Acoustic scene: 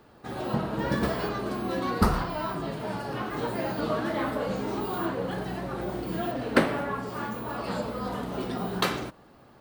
crowded indoor